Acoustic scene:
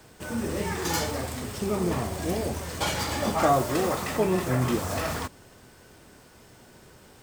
restaurant